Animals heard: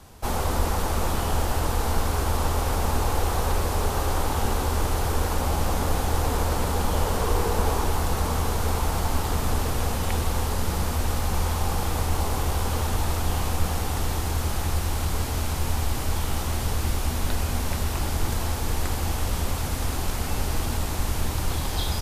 Ovenbird